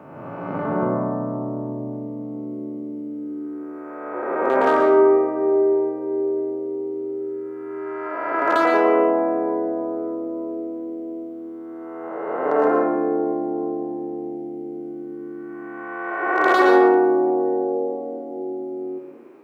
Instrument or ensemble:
electric guitar